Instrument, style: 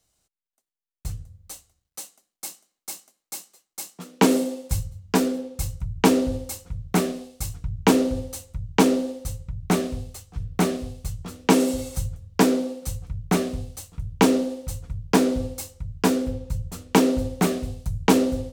drum kit, pop